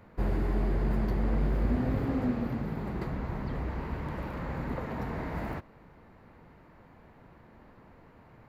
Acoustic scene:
street